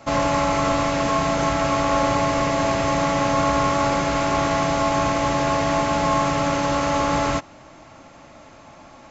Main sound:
fan